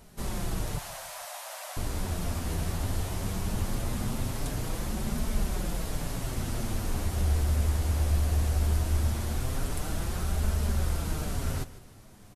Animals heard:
American Crow